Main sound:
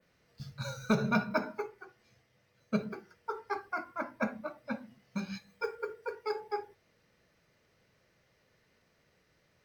laughter